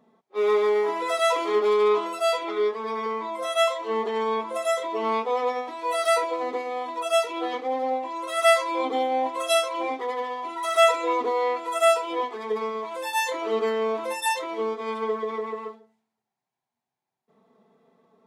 This is an acoustic violin loop recorded with GarageBand.